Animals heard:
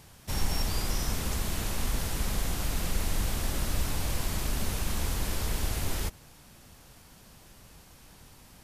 Black-throated Green Warbler